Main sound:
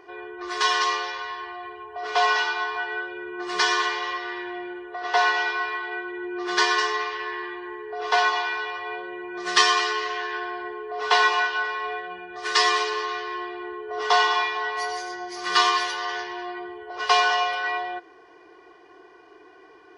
bell